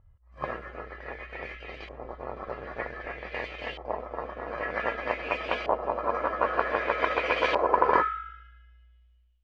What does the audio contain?
Hubcap rolling away from a car crash and rattling and clanging as it comes to rest. Actually, I needed the sound of a hubcap to add to an auto accident crash sfx and recorded this POT LID in my basement using my laptop computer, Audacity, and an inexpensive condenser mic. Hubcap2 is the pot lid rattling around and coming to rest on the linoleum covered floor in my basement. (The mic was closer to the POT LID for Hubcap2.)
pot-lid, accident, car, clang, linoleum, rattle, metal, auto, automobile, hub-cap, car-crash, hubcap, foley